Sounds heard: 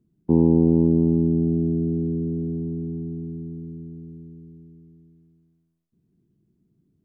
bass guitar, guitar, plucked string instrument, musical instrument, music